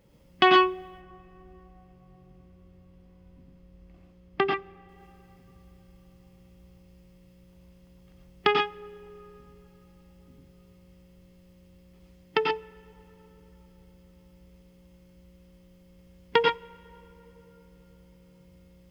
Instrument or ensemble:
electric guitar